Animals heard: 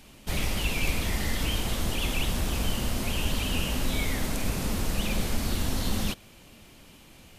Red-eyed Vireo, Rose-breasted Grosbeak